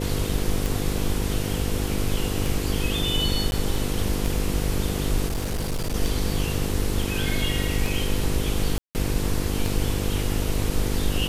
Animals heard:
Red-eyed Vireo, Scarlet Tanager, Wood Thrush, Yellow-rumped Warbler